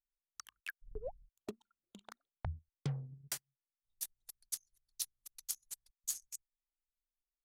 Po-33 Drum Kit Wet
(The Po-33 splits one sound file into a kit of 16 sounds. Hence why a sample pack like this is appreciated)
Hope you enjoy :)
percussion, sampler, samples, sample-pack, 33, wet, po33, Operator, drum, kit, samplepack, water, Teenage-engineering, Pocket, Po-33